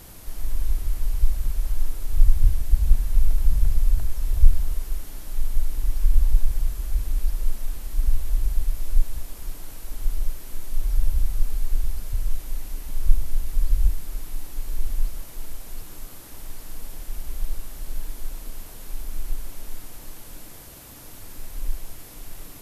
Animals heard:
American Pipit